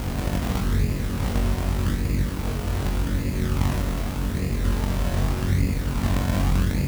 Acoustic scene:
park